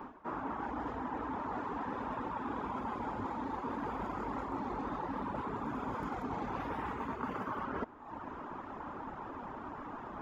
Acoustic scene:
street